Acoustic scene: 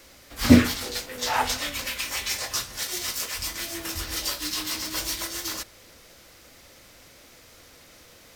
restroom